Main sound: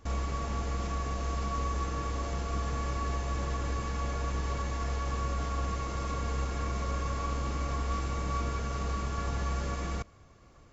fan